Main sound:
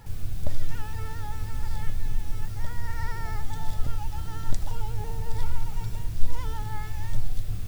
mosquito